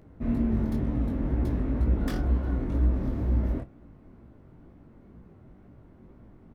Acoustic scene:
car